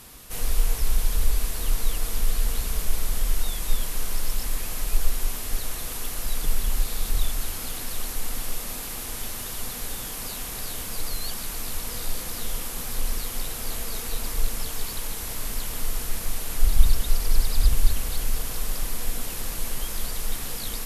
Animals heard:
Eurasian Skylark